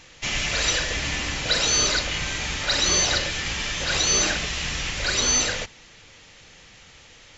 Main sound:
slide rail